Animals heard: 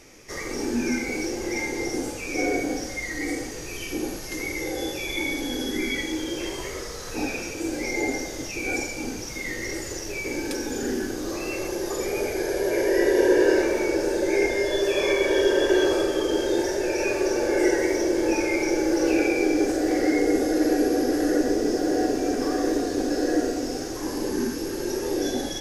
Amazonian Grosbeak, Hauxwell's Thrush, Long-winged Antwren, unidentified bird